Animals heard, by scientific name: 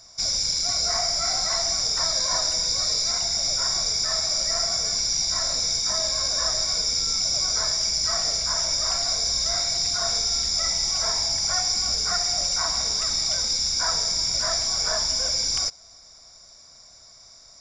Physalaemus cuvieri